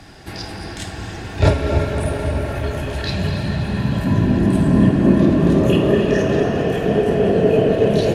Creature in the Sewer
I've been creating background sound effects for a haunted house I work at. I've used sounds from this site to create a lot of them but, since this is 100% original I thought I'd give back...
Created using an SM58 Microphone, ProTools 9, a bathroom sink, and my voice...
ambient, creature, drips, groans, horror, monster, pipes, sewer, water